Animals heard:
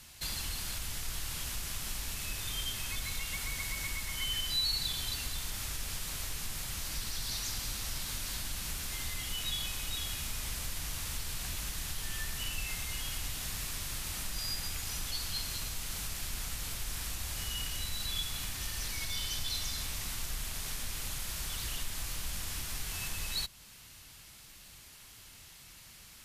Chestnut-sided Warbler, Hermit Thrush, Red-eyed Vireo, Unknown